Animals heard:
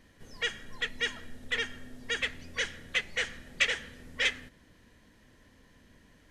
Erckel's Francolin